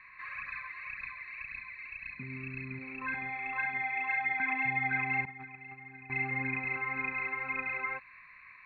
Yamaha PSS-370 with Effects - 08
Recordings of a Yamaha PSS-370 keyboard with built-in FM-synthesizer
FM-synthesizer, Keyboard, PSS-370, Yamaha